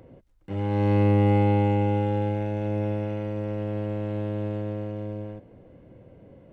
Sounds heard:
bowed string instrument, musical instrument, music